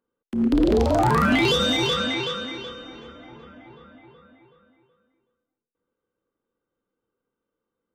Made with multiple layers in Ableton Live